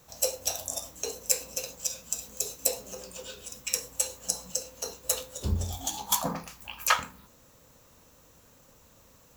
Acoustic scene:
restroom